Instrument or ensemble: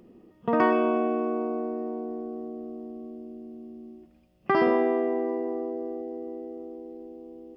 electric guitar